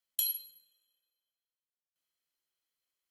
Iron Nail dropped on Metal Stage weights... Earthworks Mic... Eq/Comp/Reverb